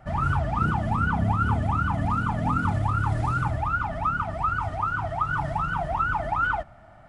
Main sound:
siren